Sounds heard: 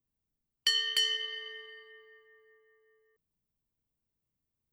bell